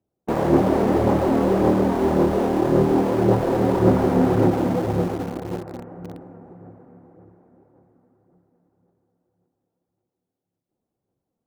War of the worlds Horn 3
Had a go at making some of the Tripod sounds from war of the worlds , Turned out orite, will be uploading a tutorial soon.